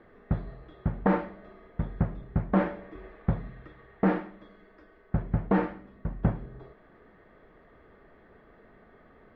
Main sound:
drums